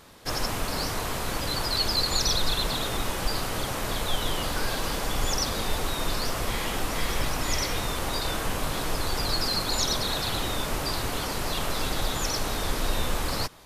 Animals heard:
Dusky Flycatcher, Green-tailed Towhee, Mountain Chickadee, Mountain Quail, Red-breasted Nuthatch, Steller's Jay, Yellow-rumped Warbler